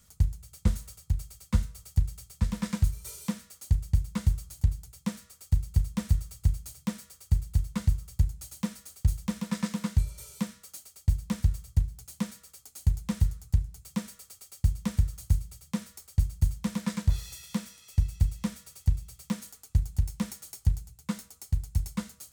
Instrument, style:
drum kit, rock